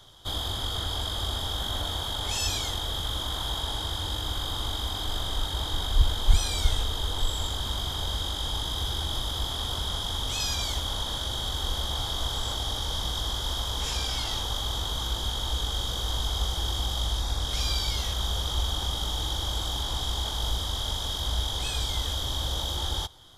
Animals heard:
Gray Catbird